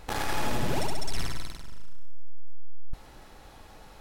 Troy's racket pong
Video game sound by Troy Hanson
8-bit, arcade, chip, lo-fi, retro, video-game